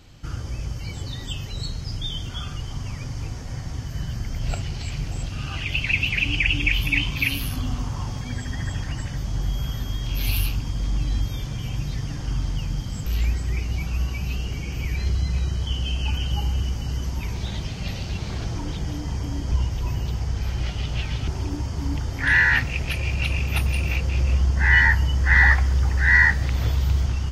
I made this field recording using GoPro Hero 7 Black in July 2020. It was recorded during the day around lunchtime in the jungles outside of Kuala Lumpur at the Selangor border